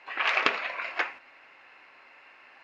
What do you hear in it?
cardboard-wrinkling
Cardboard wrinkling. Visit the website and have fun.
cardboard, wrinkle, wrinkles, wrinkling